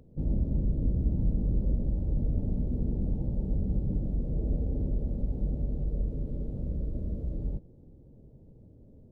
ambience "aftermath" (sfx)
ambient track that was created by mixing a pitched down music box with night-time ambience I've recorded in the city.
EM172-> ULN-2-> DSP.
bass, ambience, sinister, ambient, drone, suspense, atmosphere, anxious, aftermath, dark